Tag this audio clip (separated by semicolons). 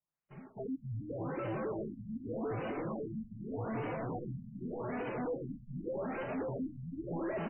arpeggio; rave; hardcore; arp; uk-hardcore; synth; happy-hardcore; hardcore-rave; 170bpm; arpeggiated; riff; loop; hardcore-techno